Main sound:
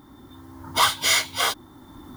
sniff